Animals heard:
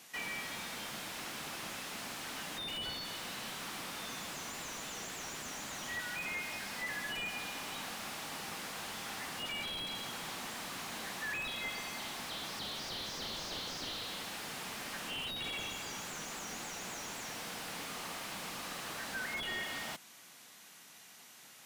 Black-and-white Warbler, Ovenbird, Wood Thrush